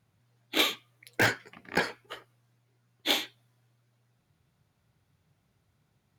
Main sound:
sigh